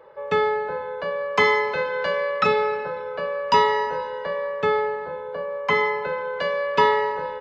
Simple various piano music
A bit of sad various piano music, can be used for all kind of projects.
Created by using a synthesizer and recorded with a Zoom H5. Edited with audacity.